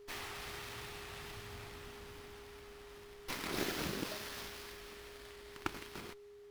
Water on Coal
Putting out the heat of the coal from a BBQ.
Recorded with Zoom H2. Edited with Audacity.
bbq, burning, coal, extinguish, firefighter, firefighting, grill, off, put-out, put-out-fire, quench, slake, steam, water